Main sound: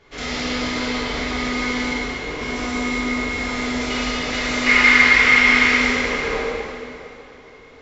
slide rail